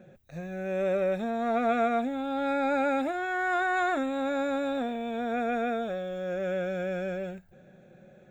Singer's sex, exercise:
male, arpeggios